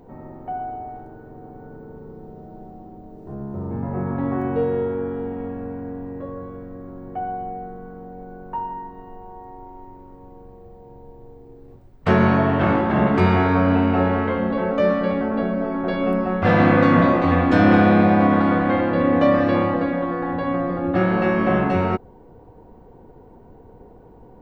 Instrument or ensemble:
solo piano